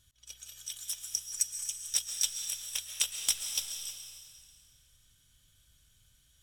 Me shaking a piggy bank/coin bank.
Recorder on a Neewer-N700.